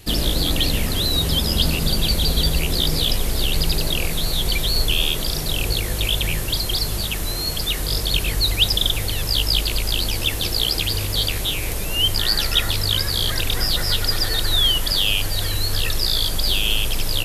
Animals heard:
Erckel's Francolin, Eurasian Skylark